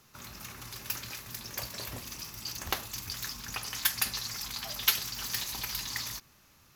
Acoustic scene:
kitchen